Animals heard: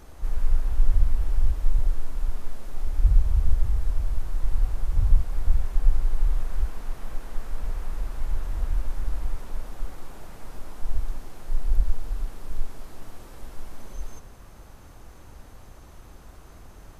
Black-throated Green Warbler